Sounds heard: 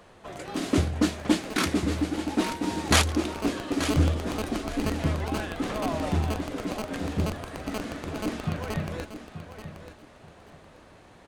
crowd, human group actions